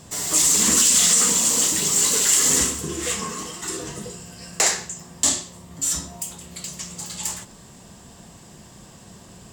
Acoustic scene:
restroom